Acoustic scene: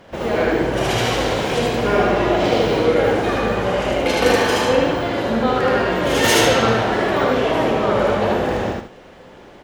crowded indoor